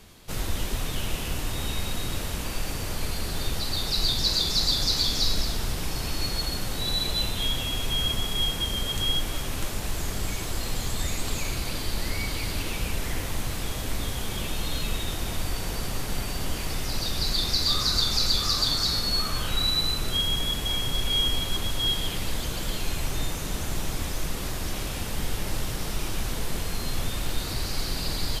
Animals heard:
American Crow, Black-and-white Warbler, Black-capped Chickadee, Ovenbird, Pine Warbler, Rose-breasted Grosbeak, Veery, White-throated Sparrow